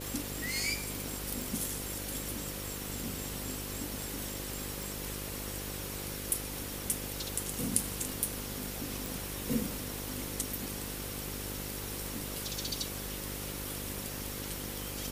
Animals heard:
Beautiful Sunbird